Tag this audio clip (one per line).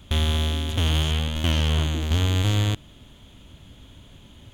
beat
distorted
drums
harsh
heavy
like
metal
ni
processed
remixes
stickman
treated